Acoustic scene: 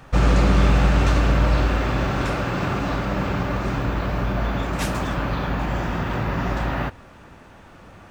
street